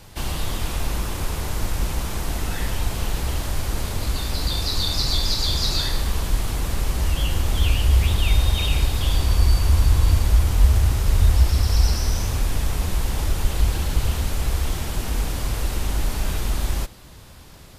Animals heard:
Black-throated Blue Warbler, Ovenbird, Scarlet Tanager, White-throated Sparrow